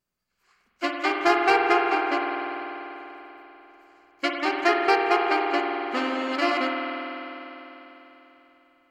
DM 140 CMin SAX LINE 2
DuB HiM Jungle onedrop rasta Rasta reggae Reggae roots Roots